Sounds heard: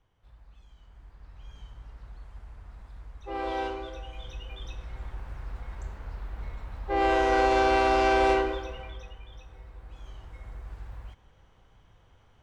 train, rail transport, vehicle